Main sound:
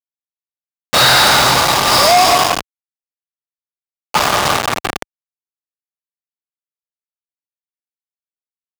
sigh